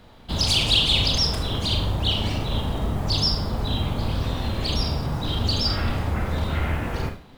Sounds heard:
chirp and tweet, bird vocalization and bird call and bird song, bird, wild animals, animal